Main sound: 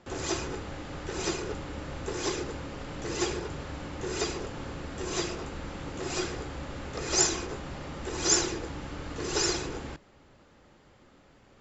slide rail